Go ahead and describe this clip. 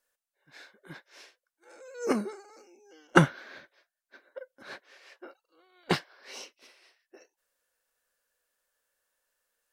A wounded man is trying to survive.